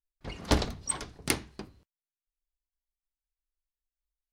Natural sound when I close a window of my living room.
closing, window